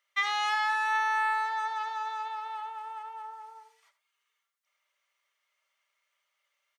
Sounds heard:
wind instrument and woodwind instrument, musical instrument, music